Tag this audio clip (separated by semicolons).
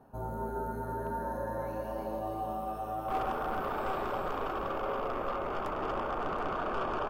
hum; takeoff; singing; throat; tibetan; spaceship; liftoff